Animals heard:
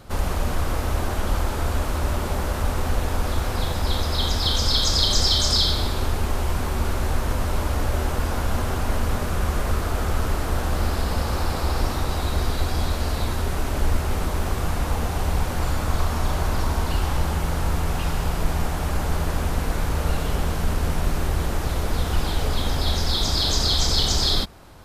Ovenbird, Pine Warbler